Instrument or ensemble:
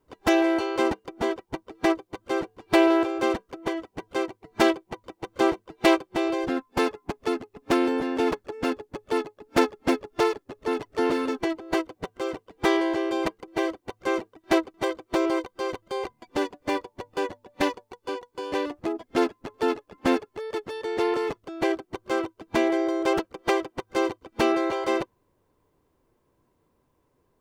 acoustic guitar